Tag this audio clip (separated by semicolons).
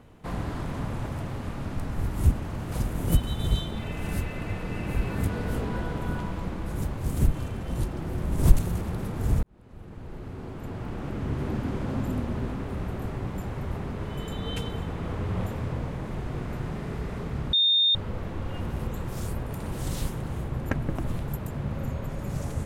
PAISAJE-SONORO; SOUNDSCAPE; VECTORES-SONOROS